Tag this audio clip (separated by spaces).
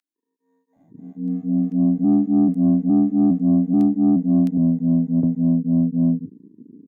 noise waves